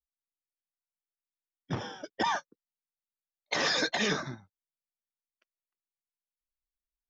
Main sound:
cough